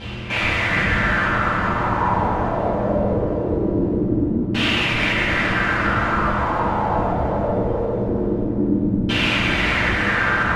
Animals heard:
Mourning Dove, Yellow-rumped Warbler